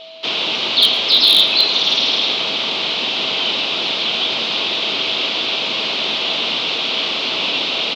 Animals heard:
Fox Sparrow, Western Tanager